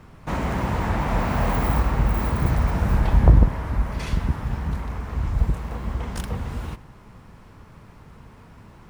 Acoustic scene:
street